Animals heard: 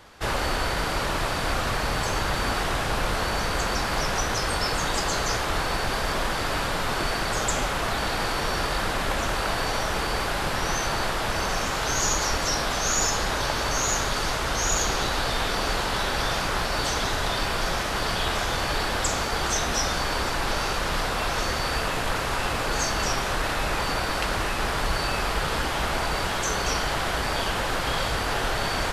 Buff-throated Saltator, Rufous-capped Warbler